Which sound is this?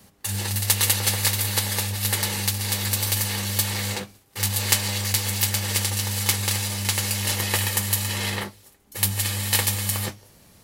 Welding 2 longer bursts
Welding sounds made by welding with the electric current.
Longer bzrsts.
electrode, jump, workshop, welding, weld, electric, spark, noise, work, power, metal, powerup, welder